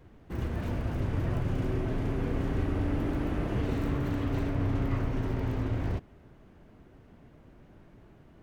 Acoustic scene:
bus